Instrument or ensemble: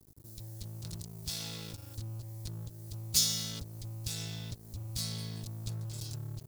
acoustic guitar